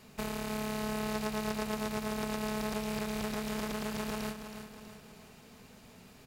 Recordings made with my Zoom H2 and a Maplin Telephone Coil Pick-Up around 2008-2009. Some recorded at home and some at Stansted Airport.
bleep, buzz, coil, electro, field-recording, magnetic, pickup